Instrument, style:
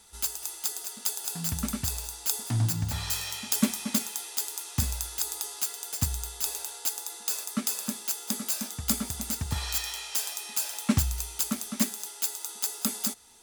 drum kit, jazz